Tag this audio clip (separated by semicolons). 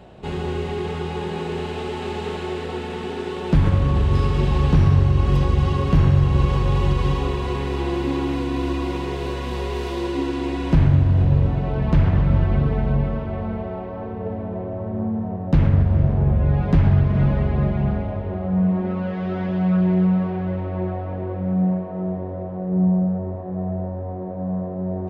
cinematic; Classic; Classical; dark; Piano